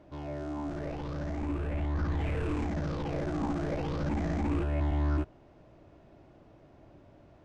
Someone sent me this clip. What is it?
This sample was created in Ableton Live 9 using various synths and layering.